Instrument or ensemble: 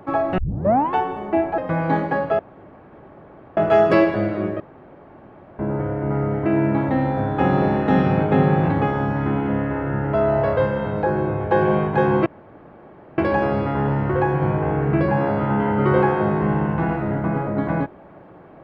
solo piano